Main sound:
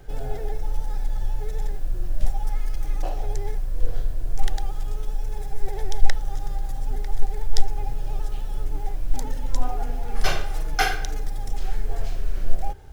mosquito